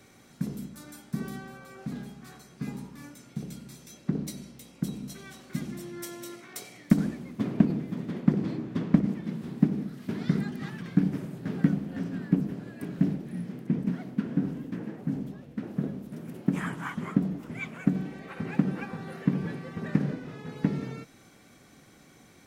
20160302 16.ushuaia.street
Street musicians play (trumpet, percussion) in Ushuaia (Tierra del Fuego, Argentina). Soundman OKM capsules into FEL Microphone Amplifier BMA2, PCM-M10 recorder.
ambiance, Argentina, drum, field-recording, music, percussion, street, Ushuaia